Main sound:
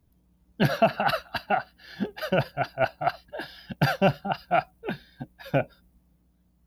laughter